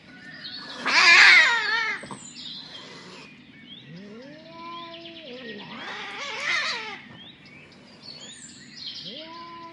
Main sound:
rooster crow